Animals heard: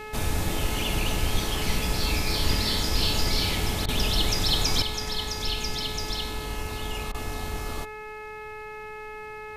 Ovenbird, Red-eyed Vireo, Rose-breasted Grosbeak